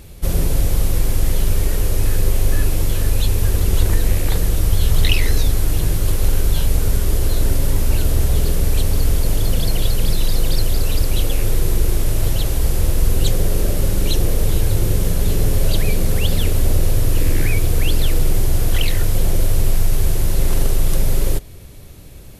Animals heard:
Erckel's Francolin, Eurasian Skylark, Hawaii Amakihi, Hawaii Elepaio, House Finch